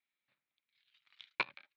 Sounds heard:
coin (dropping), domestic sounds and home sounds